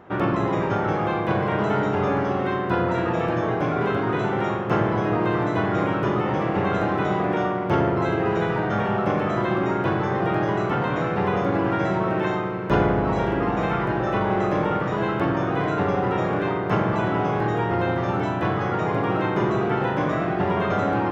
Whitney Music Box, variation 11, "minute waltz"
60 notes are used in the music box, whose cycle lasts 60 seconds.
Music generated using a program written in the Nyquist language.